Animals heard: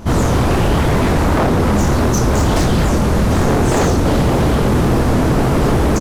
Clay-colored Thrush, Rufous-capped Warbler